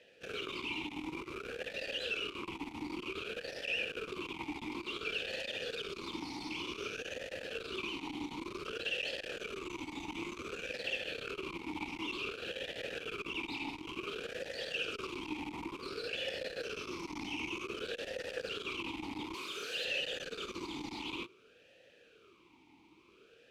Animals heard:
Black-and-white Warbler, Black-throated Blue Warbler, Ovenbird, Red-eyed Vireo, Tennessee Warbler